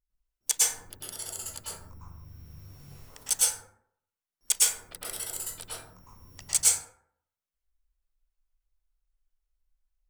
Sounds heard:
camera, mechanisms